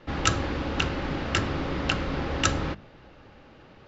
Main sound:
valve